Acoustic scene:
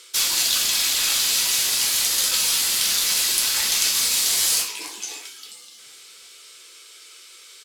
restroom